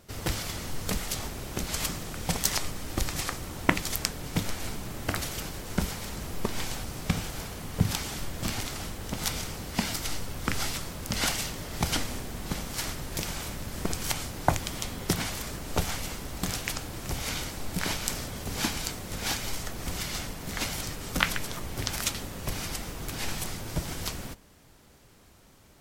concrete 02a socks walk
Walking on concrete: socks. Recorded with a ZOOM H2 in a basement of a house, normalized with Audacity.